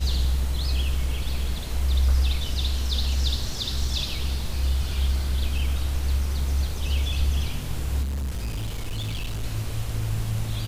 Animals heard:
Ovenbird, Red-eyed Vireo